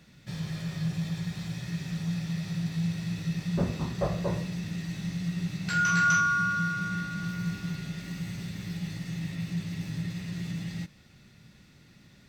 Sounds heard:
bell ringing